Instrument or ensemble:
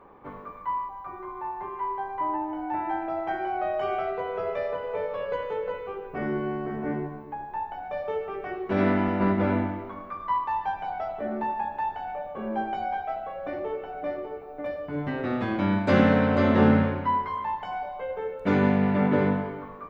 solo piano